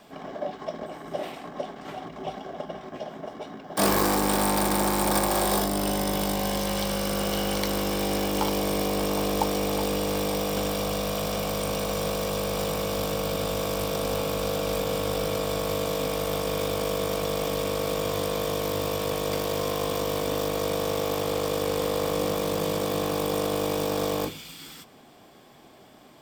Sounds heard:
coffee machine